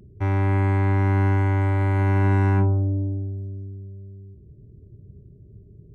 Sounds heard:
bowed string instrument, musical instrument, music